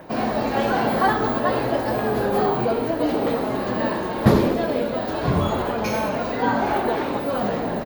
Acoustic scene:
cafe